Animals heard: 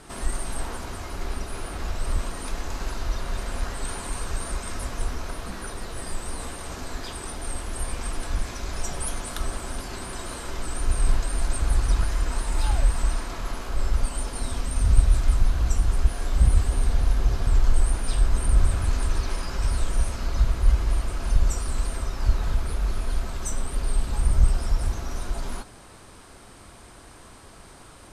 Bananaquit, Silver-beaked Tanager